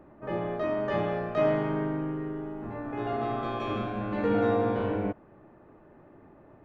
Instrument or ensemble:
solo piano